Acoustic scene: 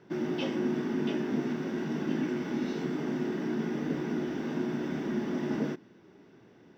subway